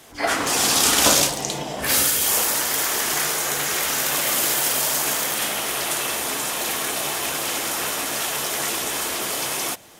turning on shower